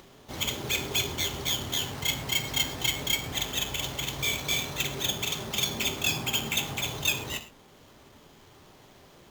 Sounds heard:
bird, wild animals, animal